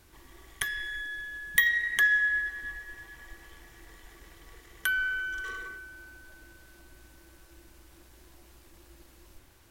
About 40 seconds from the very end of a wind-up music box's cycle, so the notes are quite slow and the gears are at their most audible.